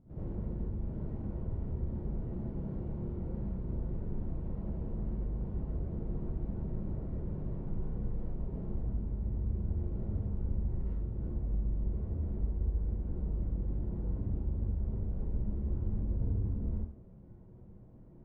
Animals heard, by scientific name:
Omocestus raymondi